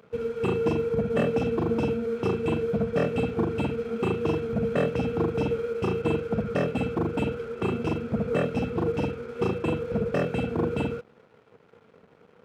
Grunting beat - baseline
Grunting baseline and electronic Black Noir percussion produced using Instruo Cš-L and dPo, passed through envelop of QMMG using Maths and Erbe-Verb. Enjoy!
atmospheric, baseline, beat, cs-l, erbe-verb, groovy, improvised, instruo, makenoise, morphagene, qmmg, quantized